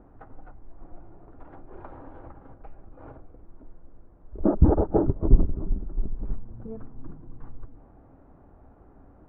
Make Fire
Burn, Fire